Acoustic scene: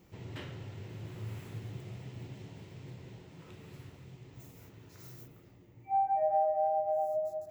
elevator